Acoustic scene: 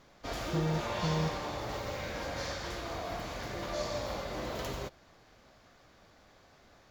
crowded indoor